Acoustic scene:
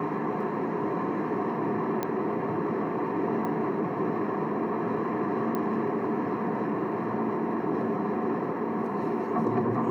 car